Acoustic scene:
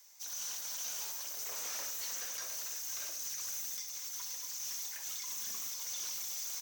kitchen